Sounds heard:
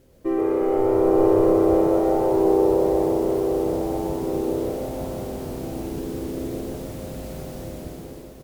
piano, keyboard (musical), musical instrument, music